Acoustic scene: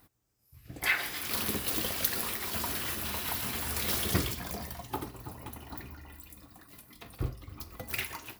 kitchen